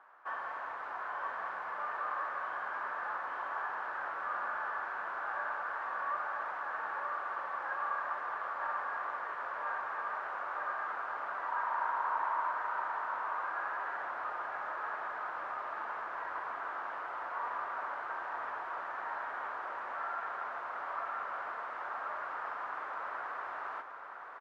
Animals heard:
Canada Goose, unidentified bird